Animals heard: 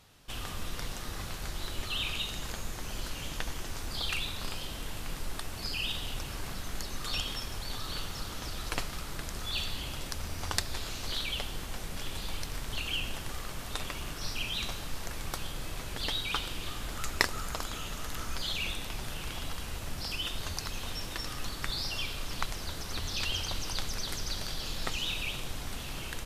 American Crow, Black-and-white Warbler, Indigo Bunting, Ovenbird, Red-eyed Vireo